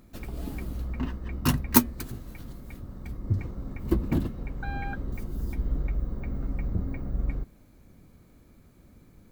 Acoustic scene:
car